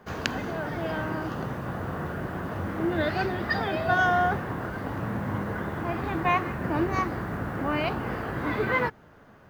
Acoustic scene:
residential area